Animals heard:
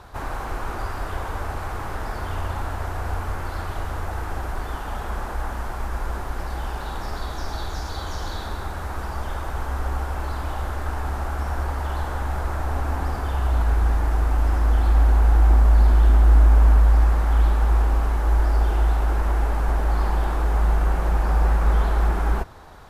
Ovenbird, Red-eyed Vireo